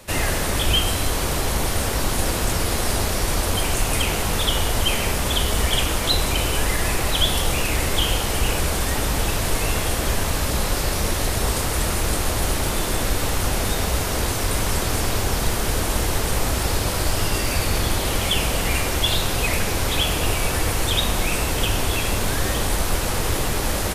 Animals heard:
Black-headed Grosbeak